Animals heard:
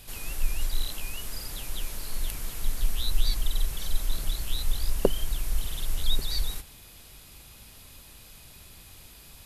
Eurasian Skylark, Hawaii Amakihi